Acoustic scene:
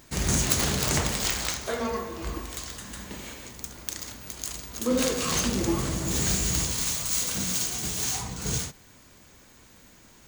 elevator